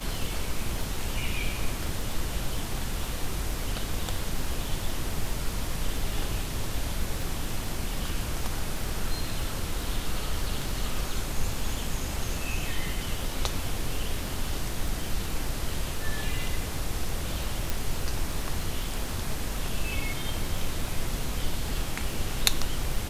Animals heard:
American Robin, Black-and-white Warbler, Ovenbird, Red-eyed Vireo, Wood Thrush